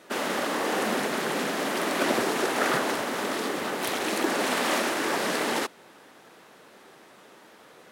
Waves lapping and smacking against concrete wall. Stereo recording on Zoom H1. A little wind noise in places.